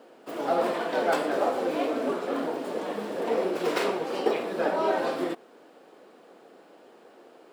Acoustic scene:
crowded indoor